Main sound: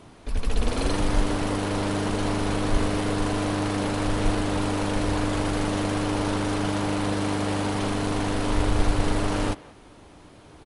lawn mower